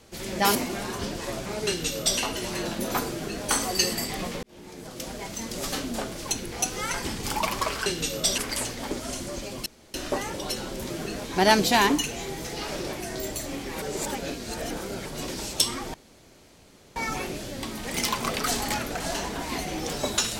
crowd int medium murmur restaurant busy buffet dishes cutlery tinkling Montreal, Canada
busy, Canada, dishes, medium, murmur